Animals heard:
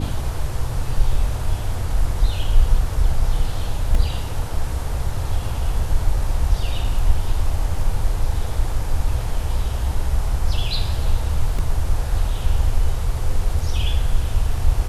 Red-eyed Vireo